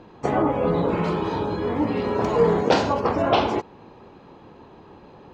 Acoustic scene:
cafe